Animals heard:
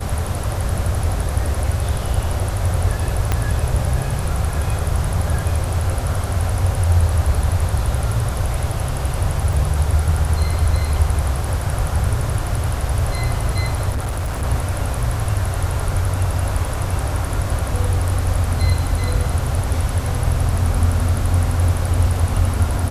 Blue Jay